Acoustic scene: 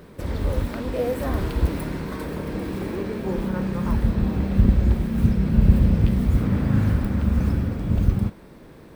residential area